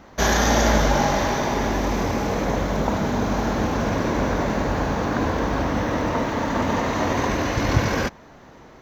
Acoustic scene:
street